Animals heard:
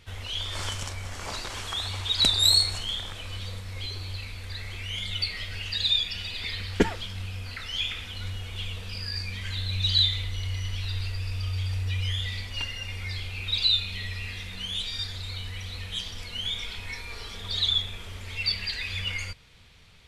Apapane, Hawaii Akepa, Iiwi